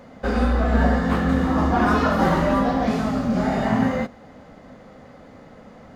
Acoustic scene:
crowded indoor